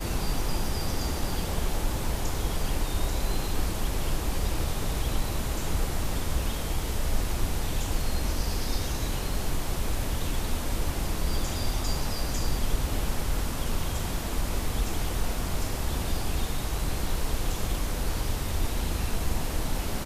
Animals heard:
Black-throated Blue Warbler, Eastern Wood pewee, Yellow-rumped Warbler